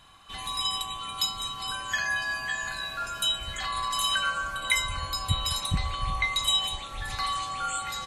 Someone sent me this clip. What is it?
morning birds and windchimes
Some morning birds and some of our windchimes.
chimes, birds, bird, windchimes